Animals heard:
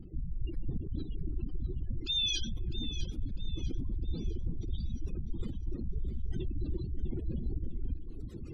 Black-throated Green Warbler, Blue Jay, Red-eyed Vireo